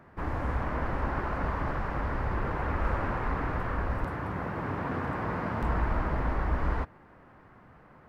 ambience pittman 7pm
ambiance of 4 Pittman close, Ingrave, Brentwood, ESSES, CM13 3RR, UK at 7:11pm on 9th Feb 2008. AKG condenser mic outside window!
ambience, night, time, wind